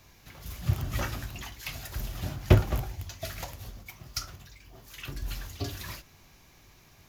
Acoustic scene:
kitchen